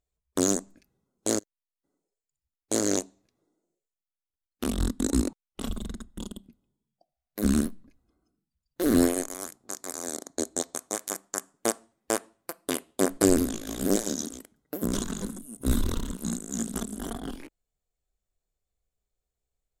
Fart Squeeze
I needed a comic sound for pressing something out of a bottle, so I did some fart noises with my mouth ;)